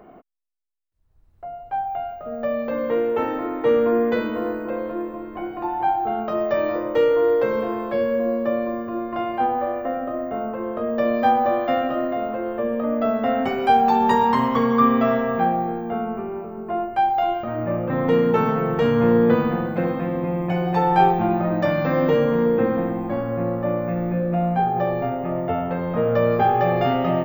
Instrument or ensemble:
solo piano